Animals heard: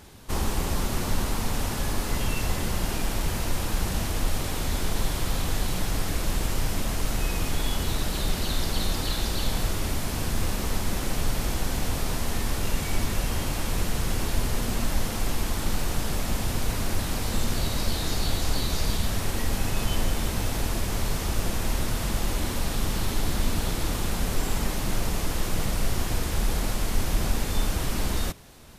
Brown Creeper, Hermit Thrush, Ovenbird